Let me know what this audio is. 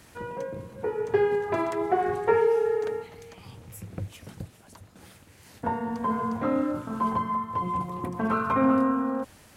OM-FR-piano
Ecole Olivier Métra, Paris. Field recordings made within the school grounds. Someone plays the out of tune piano.
France, Paris, recordings, school